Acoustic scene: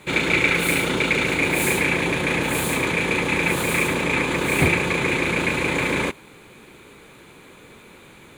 residential area